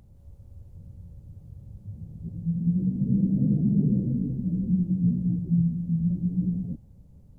ambient - airflow howling
A mystic airflow recorded near a door in my house. At this time a strong breeze got through the opened window.
airflow, atmo, door, horror, howl, mystic, wind